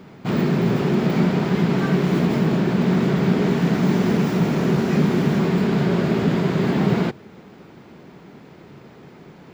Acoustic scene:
subway station